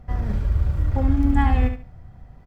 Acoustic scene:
car